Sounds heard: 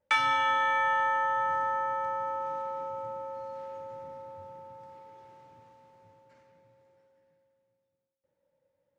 church bell, percussion, musical instrument, music, bell